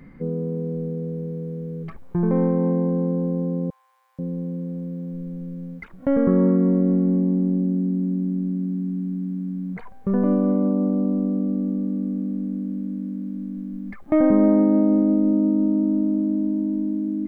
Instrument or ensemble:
electric guitar